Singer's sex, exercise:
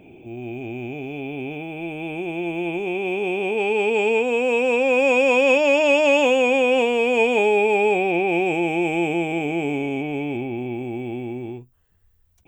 male, scales